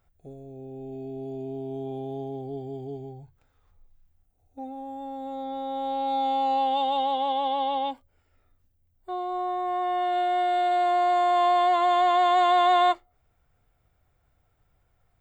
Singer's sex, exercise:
male, long tones